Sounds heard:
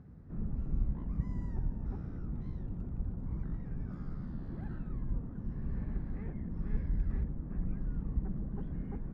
gull and seagull, bird, wild animals, animal